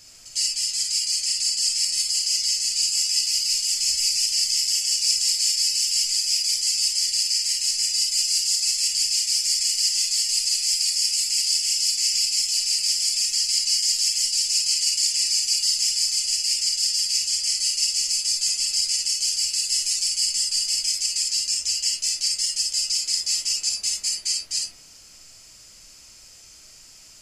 Cicada on tree, recorded in Corsica
insects, animals